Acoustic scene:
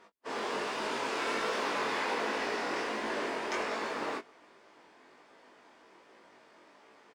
street